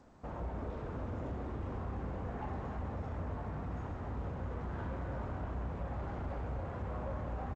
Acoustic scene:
subway station